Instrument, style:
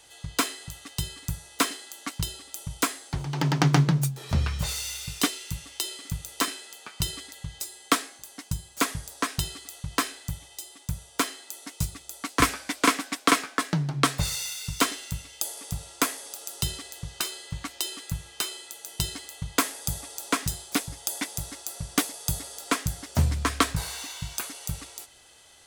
drum kit, funk